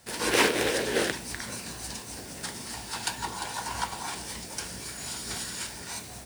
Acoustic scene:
kitchen